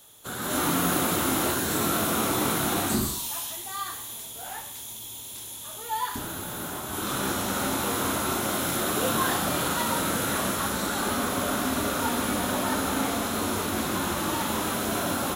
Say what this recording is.
0188 Yeongdeungpo Market Blowlamp
Market. Blowlamp. People talking Korean.
20120215
blowlamp, field-recording, korea, seoul